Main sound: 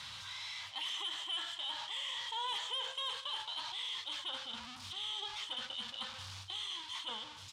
laughter